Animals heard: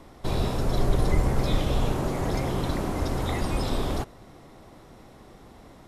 Red-winged Blackbird